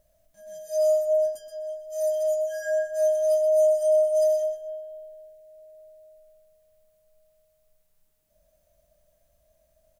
Sliding a finger around the rim of a wet wine glass, which is full of water.